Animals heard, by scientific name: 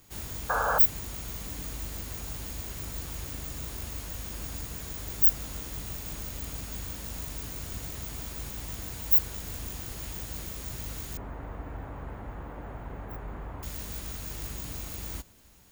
Steropleurus brunnerii